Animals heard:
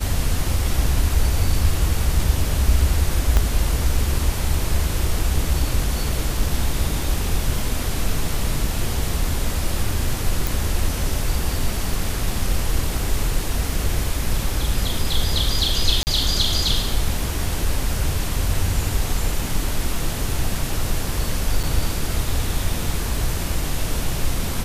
Black-throated Green Warbler, Ovenbird